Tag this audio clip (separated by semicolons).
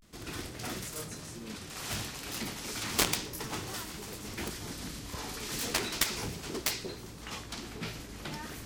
aldi; beep; berlin; buying; cashier; field-recording; foodstuffs; groceries; people; shopping; store; supermarket; talking; trolley; voices